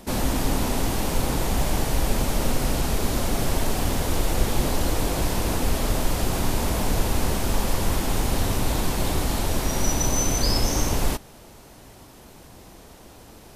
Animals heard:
Black-throated Green Warbler